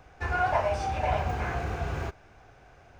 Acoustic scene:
subway